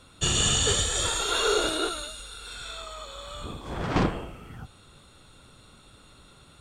zmb2 dead
This is a my improvisation with microphone
zombie, dead, dead-zombie